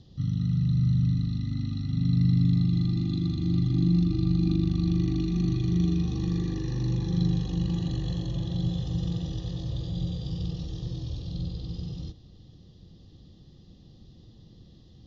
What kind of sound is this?
Tibetan Chant stretched
Tibetan chant played at half speed. This creates a very low pitched grating sound that can't be heard at normal speed. This is most likely a result of the phenomenon of throat singing which involves sustaining multiple pitches at once.